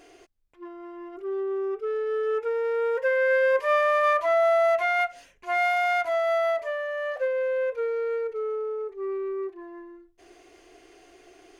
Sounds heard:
wind instrument and woodwind instrument, musical instrument, music